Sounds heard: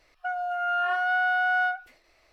wind instrument and woodwind instrument, musical instrument, music